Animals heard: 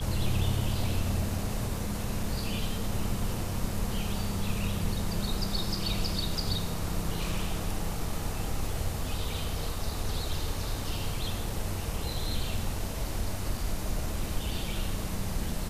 Ovenbird, Red-eyed Vireo